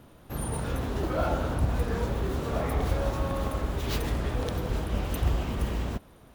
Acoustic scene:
residential area